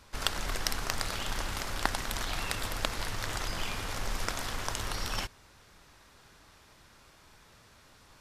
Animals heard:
Black-throated Green Warbler, Red-eyed Vireo